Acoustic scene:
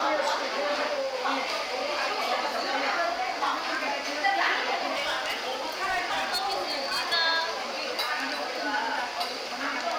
restaurant